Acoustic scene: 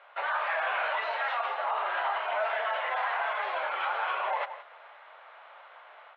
crowded indoor